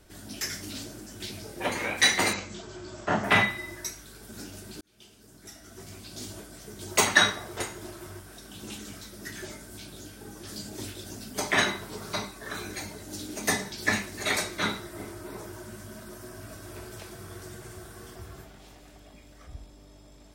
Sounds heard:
cutlery dishes, running water